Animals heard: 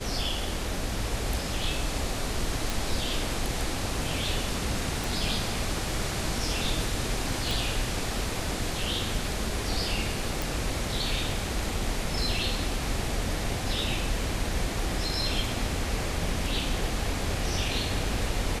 Red-eyed Vireo